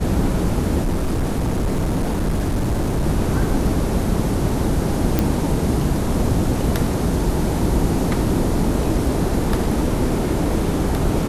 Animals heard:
Canada Goose